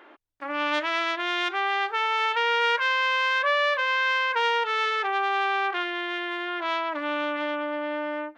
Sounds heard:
trumpet, brass instrument, musical instrument, music